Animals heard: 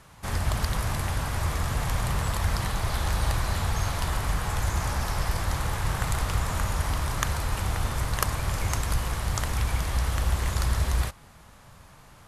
Black-capped Chickadee